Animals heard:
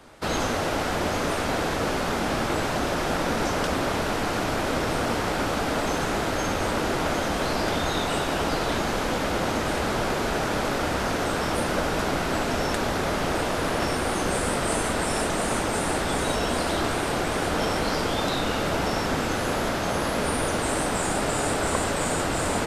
White-eared Ground-Sparrow